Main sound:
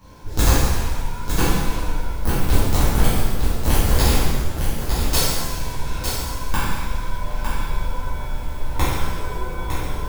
mosquito